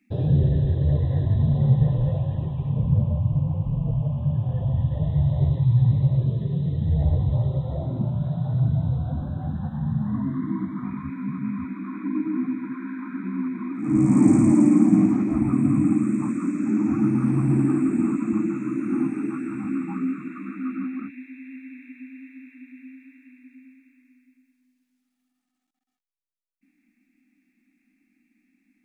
Sci-Fi Ambient Sounds
I decided to make some Sci-Fi (Forbidden Planet) inspired ambient sounds and I came up with this. I used Harmor from Image-Line to create these sounds. I hope you like it!